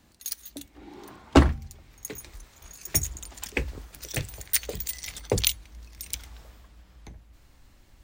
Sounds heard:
door open close, footsteps, keychain, wardrobe drawer open close